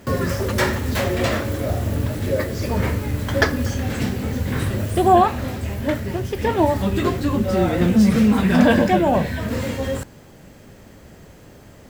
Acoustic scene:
restaurant